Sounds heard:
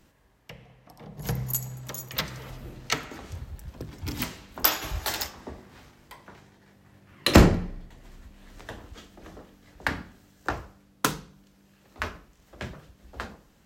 door open close, footsteps, keychain, light switch